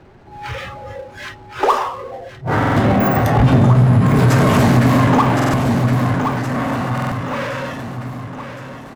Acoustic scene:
elevator